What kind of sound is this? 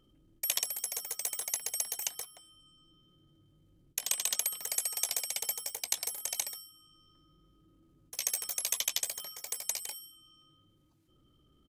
Nome da fonte sonora: Despertador .
Efeito sonoro gravado nos estúdios de áudio da Universidade Anhembi Morumbi para a disciplina "Captação e Edição de áudio" do cruso de Rádio, Televisão e internet pelos estudantes:Cecília Costa Danielle Badeca Geovana Roman Tarcisio Clementino Victor Augusto.
Trabalho orientado pelo Prof. Felipe Merker Castellani.
aum, despertado, rtv